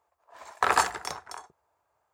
Pencil's falling